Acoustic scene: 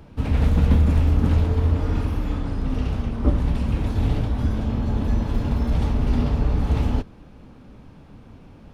bus